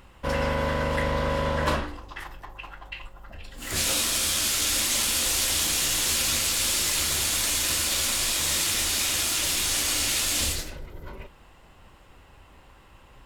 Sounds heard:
microwave, running water